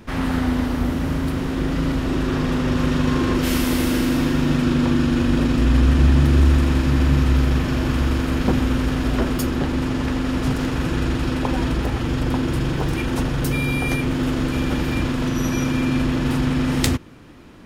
Recording of london bus road noise